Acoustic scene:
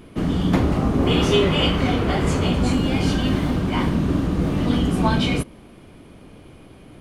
subway